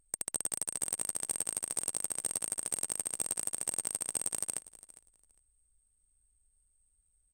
electronic percussion delayed to emulate the sound of a marble dropping on a hard surface